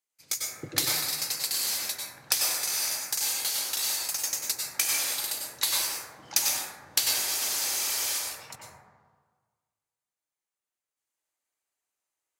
Partially loud clicking sound made using a toy. Recorded in a library, using a Mac's Built-in microphone.
click, toy, loud